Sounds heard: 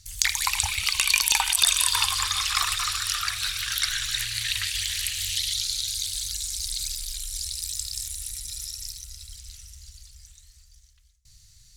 liquid